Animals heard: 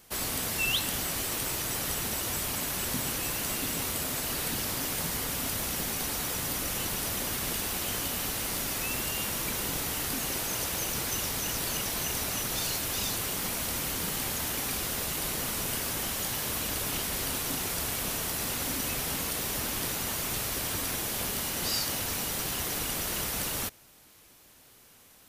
Red-backed Scrub-Robin